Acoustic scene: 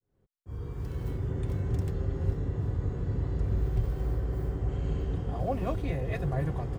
car